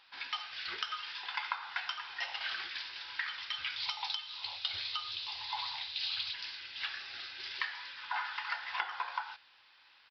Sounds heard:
cutlery dishes, running water